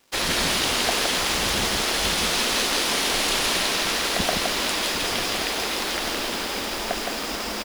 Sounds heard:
wind